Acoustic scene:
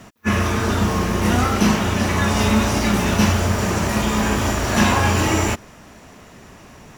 cafe